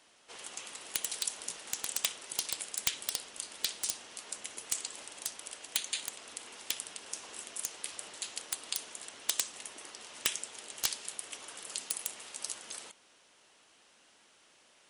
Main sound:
rain